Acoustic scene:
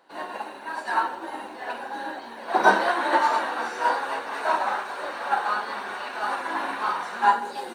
cafe